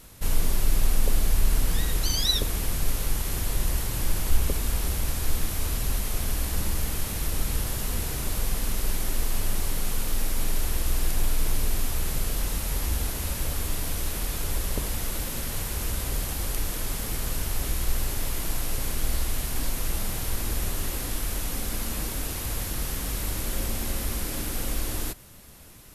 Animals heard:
Hawaii Amakihi